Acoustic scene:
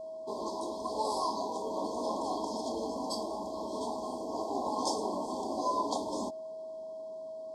restaurant